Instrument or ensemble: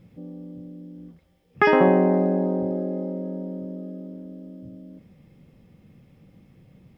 electric guitar